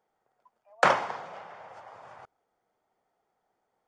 Gunshot Sound identify weapon
gunshot isolated sound. Identify from 2_11 mark
gun, shotgun, shot, shoot, ak47, rifle, pistol, field-recording, firing, shooting, weapon, gunshot